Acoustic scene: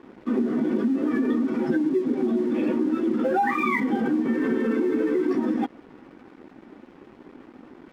park